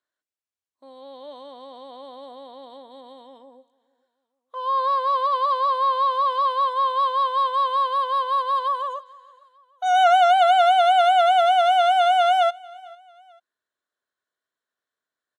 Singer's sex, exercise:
female, long tones